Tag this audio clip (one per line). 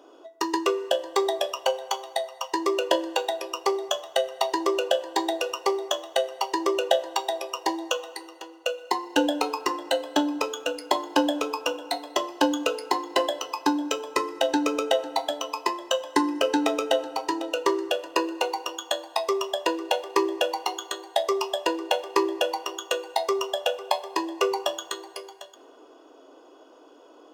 random
sequence
synth